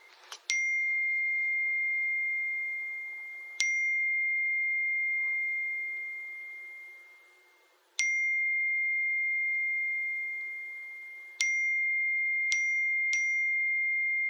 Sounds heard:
phone ringing